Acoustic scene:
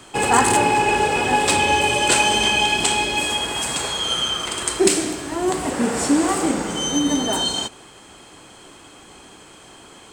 subway station